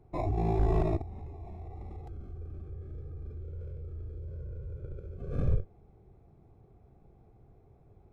The Complaining Corpse
Played around with some speech samples. Been leery of adding any kind of percussion to things but maybe someone can use a few seconds of this.
haunting, speech, distortion, ghost, disturbing, electronic, incomprehensible, paranormal